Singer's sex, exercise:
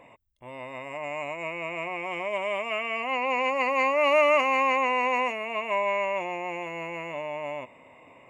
male, scales